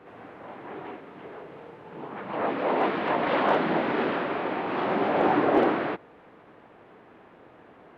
Dogfighting Jets
Three jets jockey for position over a small town
aviation, dogfight, flight, jet, plane